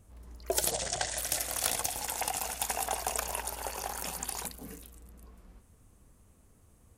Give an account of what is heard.
office watercoolermono
Sounds of a small office recorded with Olympus DS-40 with Sony ECMDS70P. Monophonic recording of a water cooler dispensing water.
office, field-recording, cooler, water